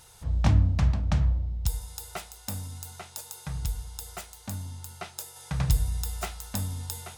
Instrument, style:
drum kit, latin